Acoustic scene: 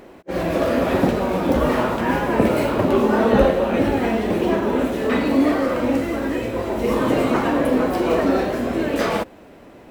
crowded indoor